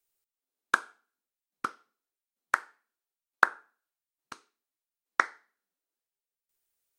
Slow Clap Alone
A slow clap by one guy only alone.
alone, applause, boring, clap, lame, slow, slow-clap